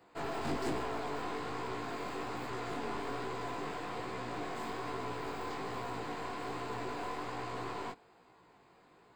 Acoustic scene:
subway